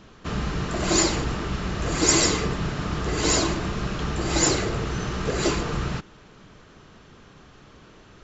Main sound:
slide rail